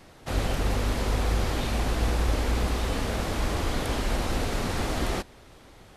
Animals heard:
Red-eyed Vireo